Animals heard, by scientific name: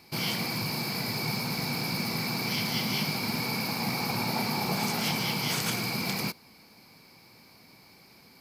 Pterophylla camellifolia